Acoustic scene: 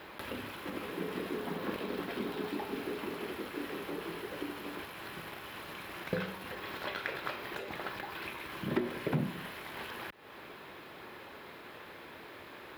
restroom